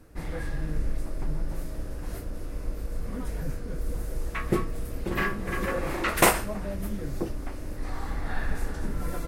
On board the U6 travelling towards Tegel. The usual sounds, recorded with the build in microphones of an R-09HR recorder.